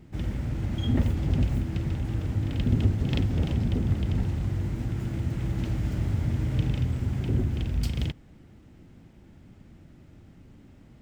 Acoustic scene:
bus